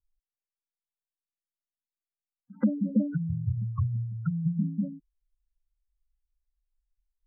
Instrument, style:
drum kit, neworleans